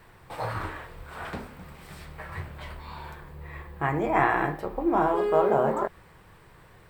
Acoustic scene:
elevator